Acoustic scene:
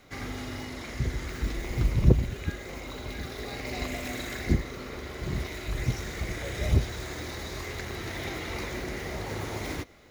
residential area